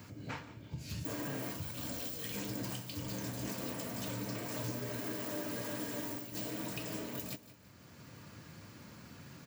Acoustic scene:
kitchen